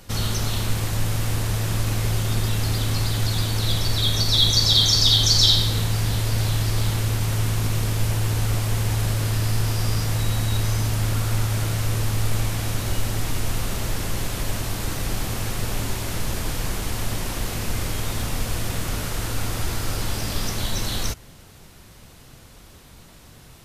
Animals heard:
American Crow, Black-throated Green Warbler, Hermit Thrush, Ovenbird